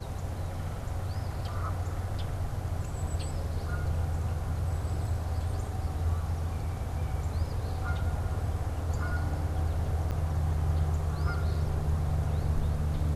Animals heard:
Canada Goose, Eastern Phoebe, Golden-crowned Kinglet, unidentified bird